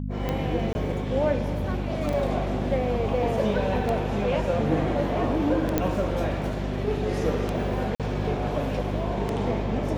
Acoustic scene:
crowded indoor